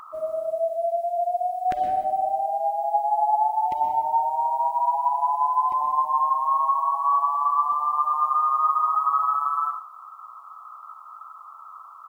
LE LOUVIER Lorine 2015 2016 WhistleAlarm
This sound is a synthetical material, create from audacity. I frist create a whistle of 440hz. Then I added some echo and reverbation, size of the room 50%. And to finish, I added a long fade out.
Typologie:
V .
Morphologie:
1) Masse : son seul complexe.
2) Timbre harmonique: brillant.
3) Grain: lisse.
4) Allure: pas de vibrato.
5) Dynamique: l’attaque est abrupte, le son se termine doucement et graduellement.
6) Profil mélodique: Variation serpentine.
7) Profil de masse: site.